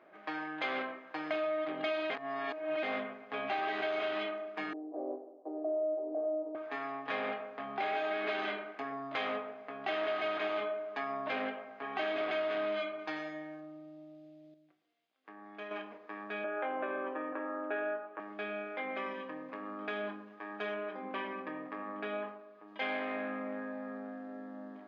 melody of mine
Recorded rhythm part. Could be used as background music, or in your composition if you want so. I'm sorry for that quality and some little noises
electric, guitar, indie